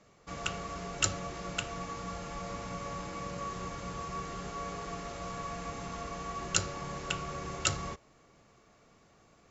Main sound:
valve